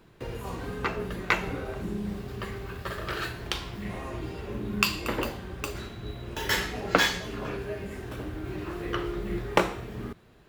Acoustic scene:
restaurant